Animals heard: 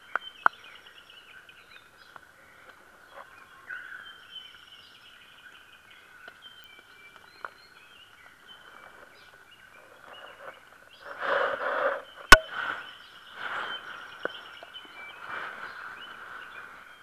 Apapane